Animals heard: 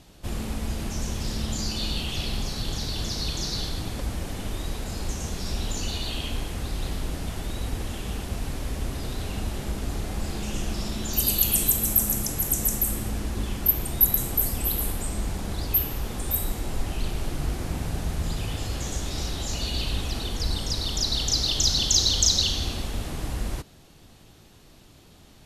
Eastern Wood-Pewee, House Wren, Ovenbird, Red-eyed Vireo